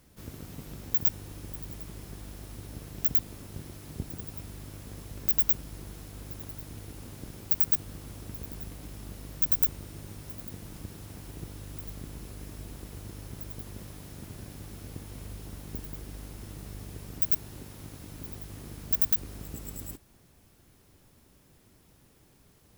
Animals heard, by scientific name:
Poecilimon zimmeri